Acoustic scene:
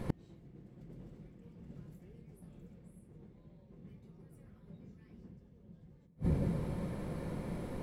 subway